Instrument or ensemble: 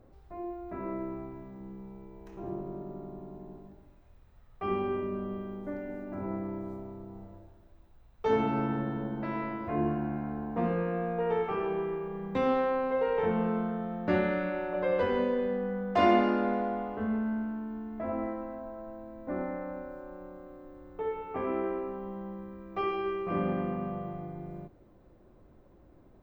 solo piano